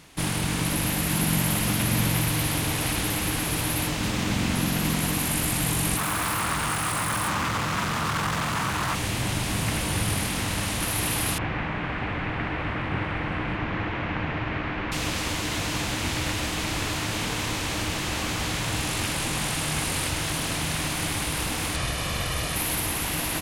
field in september
This recording was cut short of someone phoning me on my mobile.
I had placed the Olympus LS-10 recorder underneath a popular tree near a field and a river.
summer, field-recording, wind